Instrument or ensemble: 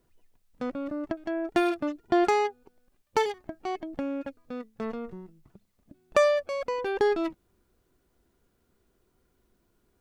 acoustic guitar